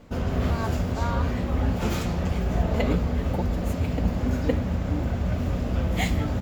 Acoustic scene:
restaurant